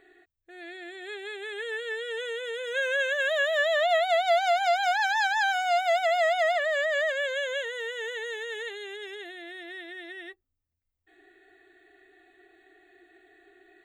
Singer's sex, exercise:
female, scales